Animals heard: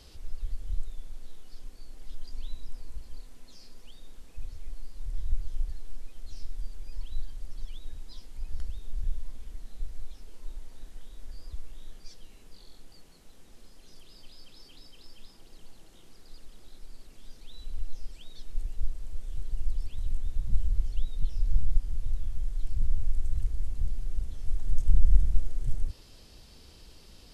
Eurasian Skylark, Hawaii Amakihi